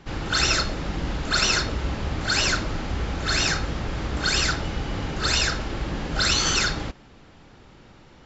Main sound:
slide rail